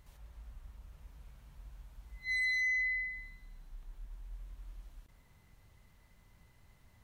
Gate Creak 3
The creaking of a gate at nighttime. Made using a gate. And fear.